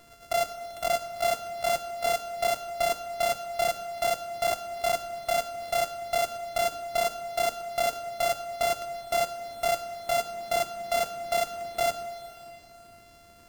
Crickets under the night sky Recorded on a Tascam dr-40 Recorder.
OWI, Insects, Crickets